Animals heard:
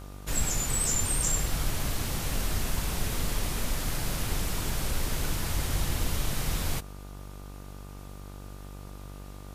Blackburnian Warbler